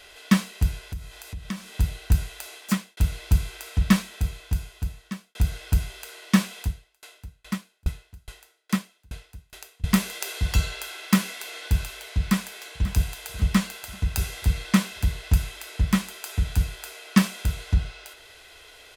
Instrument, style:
drum kit, rock